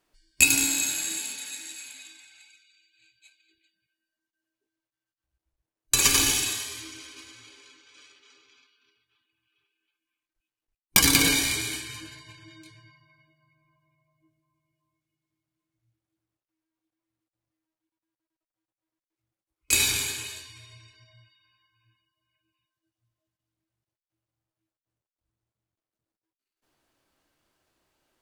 20180408 Oven rack
bell-like, clang, experiment, experimental-percussion, hit, kitchen-items, metal, metallic, onesounperday2018, oven, steel, ting